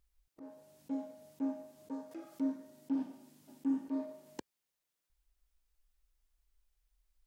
JV bongo loops for ya 1!
Recorded with various dynamic mic (mostly 421 and sm58 with no head basket)
samples, tribal, Unorthodox, loops, bongo, congatronics